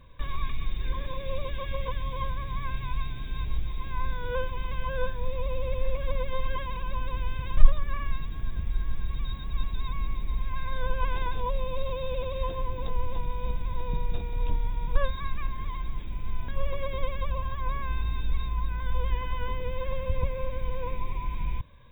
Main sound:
mosquito